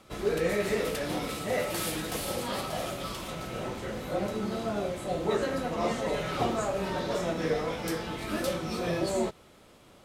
Fast Food restaurant3
Inside a American fast-food restaurant from seating area.
people, walla, atmosphere, white-noise, field-recording